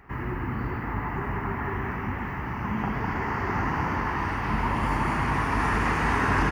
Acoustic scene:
street